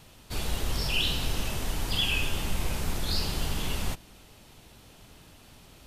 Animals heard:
Eastern Wood pewee, Red-eyed Vireo